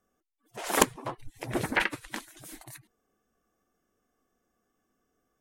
The sound of a book being opened and manipulated. A bit spotty because of the background sound I removed.